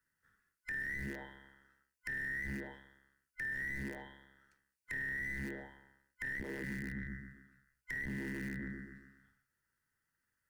Bounce - Boing - Jump - Hit - Cartoon - Comedy - Jews - Jaw - Harp
5 normal bounces and 2 wobbly bounces in 1 sample!
I'd love to hear if you can use it!
Recorded with a Rode NTG3.
Jews, Bounce, Boing, Jaw, Variations, Hit, Comedy, Harp, Jump, Cartoon